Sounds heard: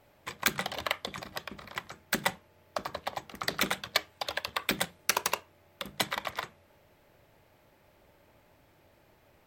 computer keyboard, typing, domestic sounds and home sounds